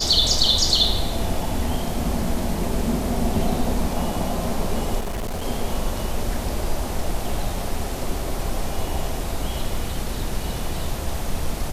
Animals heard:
Blue-headed Vireo, Ovenbird, Red-breasted Nuthatch